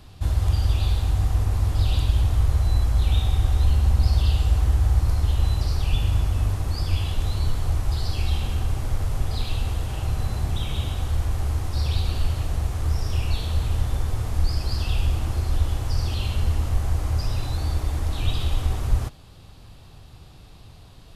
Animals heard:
Black-capped Chickadee, Eastern Wood-Pewee, Red-eyed Vireo